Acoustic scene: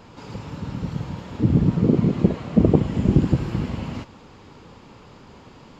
street